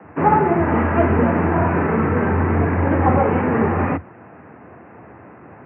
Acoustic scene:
cafe